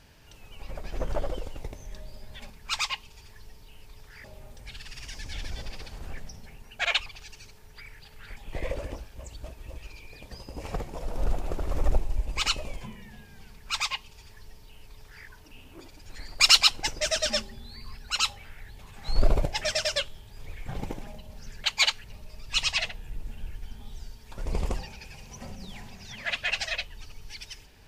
20100918.starling.fluttering.03
birds (mostly Starling) calling and fluttering near the mic. Recorded with Sennheiser ME62(K6) at Centro de Visitantes Jose Antonio Valverde, Donana, Spain